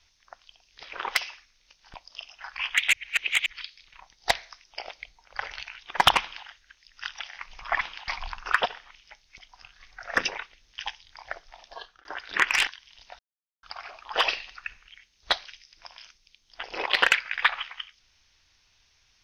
Content warning
monster, zombie, undead, evil, eating, horror